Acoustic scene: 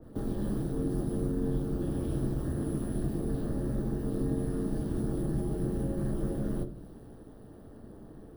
elevator